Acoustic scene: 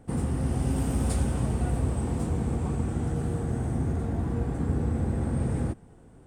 bus